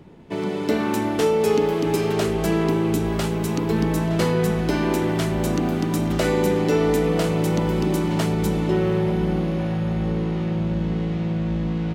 Space Syndrome
A short, funny and weird musical theme, hope you can make use of it :)
cartoon, film, funny, game, loop, movie, music, soundtrack